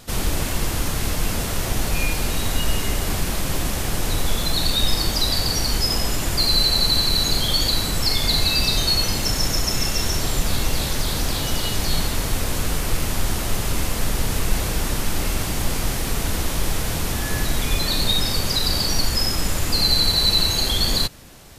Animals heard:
Hermit Thrush, Ovenbird, Winter Wren